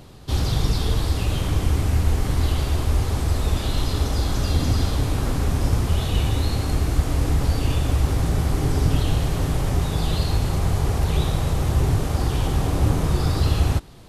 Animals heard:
Eastern Wood-Pewee, Ovenbird, Red-eyed Vireo